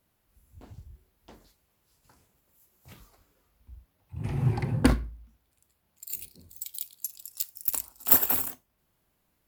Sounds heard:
footsteps, keychain, wardrobe drawer open close